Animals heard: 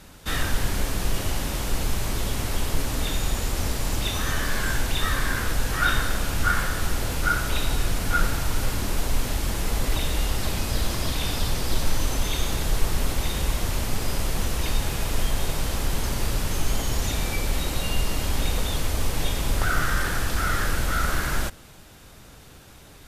American Crow, American Robin, Black-throated Green Warbler, Hermit Thrush, Ovenbird